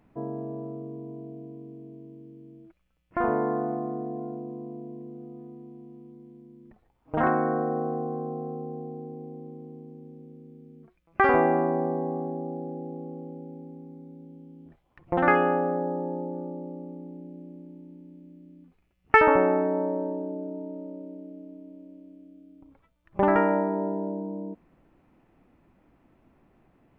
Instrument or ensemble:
electric guitar